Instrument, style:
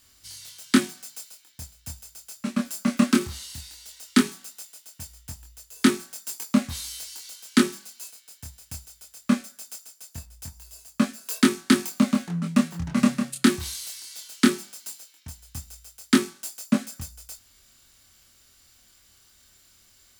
drum kit, rock